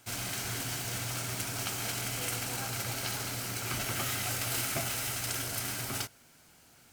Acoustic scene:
kitchen